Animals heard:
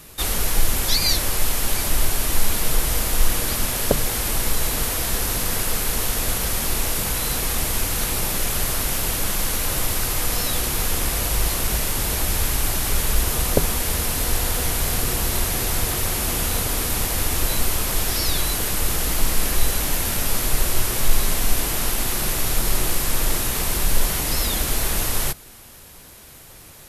Hawaii Amakihi, Warbling White-eye